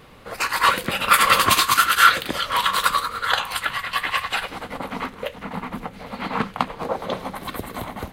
Tooth brushing
Testing my binaural mics.
Listen with headphones for binaural effect.
Recorded with Soundman OKM II mics and a ZOOM H2N.
bathroom, binaural, stereo, toothbrush, tooth-brushing